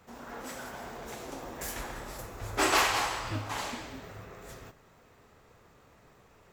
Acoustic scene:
elevator